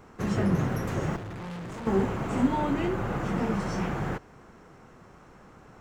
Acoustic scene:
bus